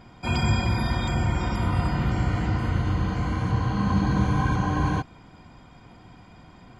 Wind chimes - Sound Design
Recording of windchimes and then processed in software.
Windchimes, Atmospheric, Soundscape